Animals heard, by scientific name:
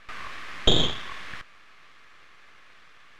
Leptophyes punctatissima